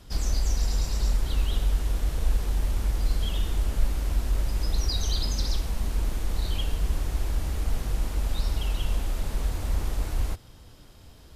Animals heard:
Canada Warbler, Nashville Warbler, Red-eyed Vireo